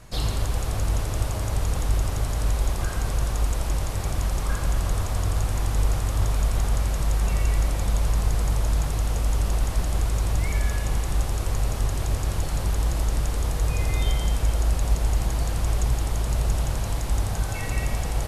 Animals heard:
Ovenbird, Red-bellied Woodpecker, Wood Thrush